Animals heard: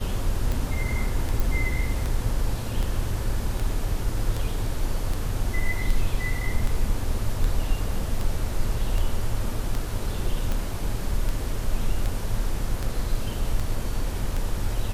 Black-throated Green Warbler, Blue Jay, Red-eyed Vireo